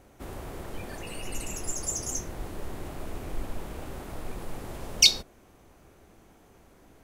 Birds of Noosa Biosphere Reserve
Extraordinarily clear and joyful birdsong. Recorded in Noosa Biosphere Reserve near Noosa, Queensland, Australia in October 2013.
Australia, Noosa, Queensland, Queensland-Australia, bird, birds, birdsong, field-recording, flock, flocks, forest, nature